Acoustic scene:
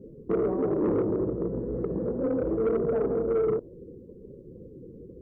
cafe